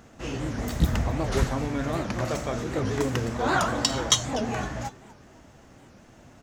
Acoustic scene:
restaurant